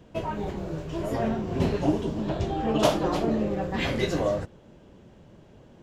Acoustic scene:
crowded indoor